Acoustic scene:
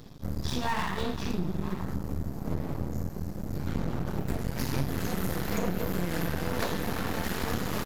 elevator